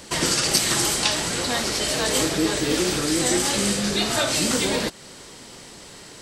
Horrible idea, put DS-40 in cart and let the vibrations distort and create a pseudo earthquake (sans people screaming and shit breaking). I rolled the bass off a bit, roll it back yourself.
christmas, field-recording, rumble, shopping